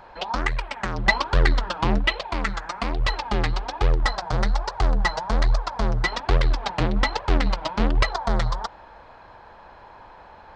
Zero Loop 3 - 120bpm
Percussion, 120bpm, Loop, Distorted, Zero